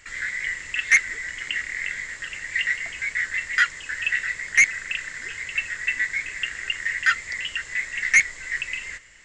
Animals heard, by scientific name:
Boana bischoffi, Leptodactylus latrans